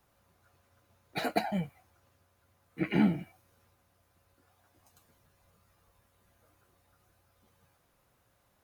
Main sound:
throat clearing